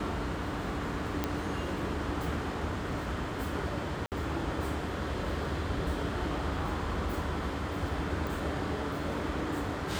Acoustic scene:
subway station